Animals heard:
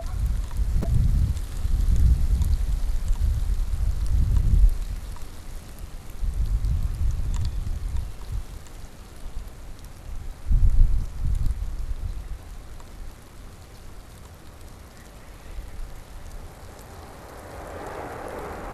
Canada Goose, Mallard